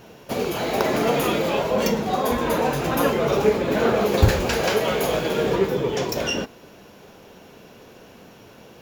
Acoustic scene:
cafe